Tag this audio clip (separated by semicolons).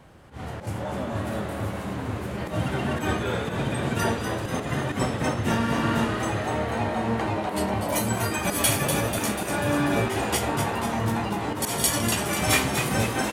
crowd; music; families; outside; organ